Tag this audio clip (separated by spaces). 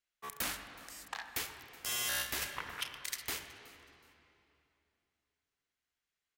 Abstract Loops Percussion